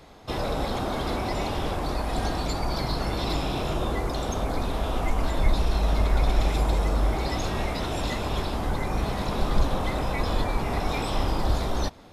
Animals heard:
Red-winged Blackbird, unidentified bird